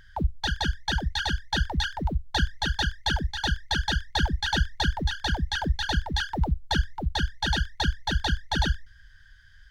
8bit110bpm-31
The 8 Bit Gamer collection is a fun chip tune like collection of computer generated sound organized into loops
110, 8, 8bit, bit, bpm, com, loop